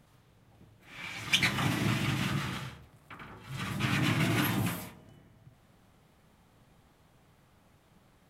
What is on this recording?
20141119 glassdoor H2nextXYWAV
Sound Description: Open and close a glass door of a cupboard
Recording Device: Zoom H2next with xy-capsule
Location: Universität zu Köln, Humanwissenschaftliche Fakultät,216 B 3.Stock
Lat: 6°55'13''O
Lon: 50°56'5''N
Recorded by: Vicky Jordan and edited by Nina Welsandt